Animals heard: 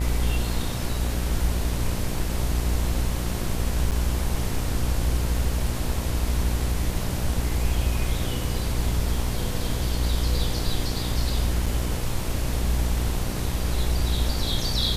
Mourning Dove, Ovenbird, Swainson's Thrush